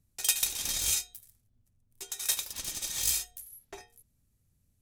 Chainlinks on metal